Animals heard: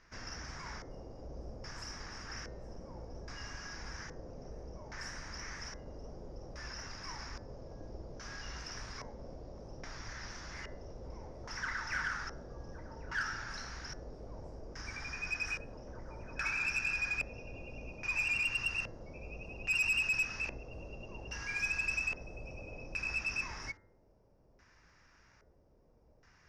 Barred Forest-Falcon, Gray Antbird, Screaming Piha, Thrush-like Wren, unidentified bird